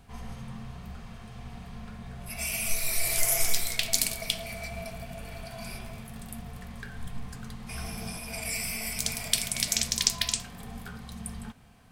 Water Faucet 2
hygiene, dental, cleaning, water